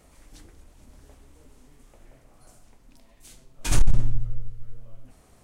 A door opening and closing.